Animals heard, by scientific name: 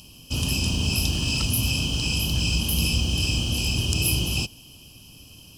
Oecanthus fultoni